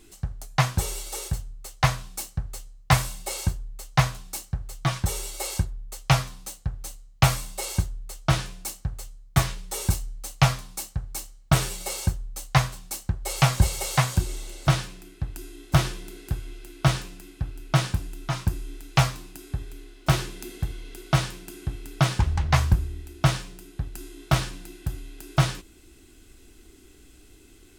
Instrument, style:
drum kit, rock